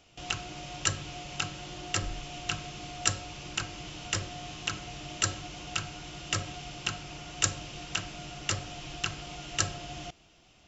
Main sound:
valve